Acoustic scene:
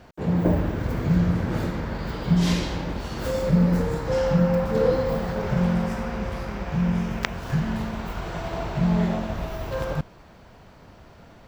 cafe